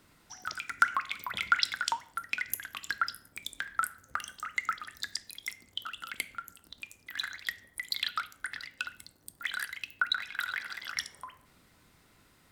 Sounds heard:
raindrop, rain, water